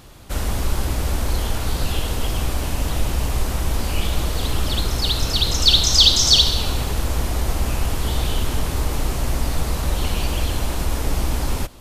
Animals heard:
Ovenbird, Red-eyed Vireo, Scarlet Tanager